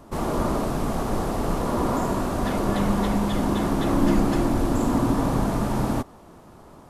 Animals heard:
Northern Cardinal, Red-bellied Woodpecker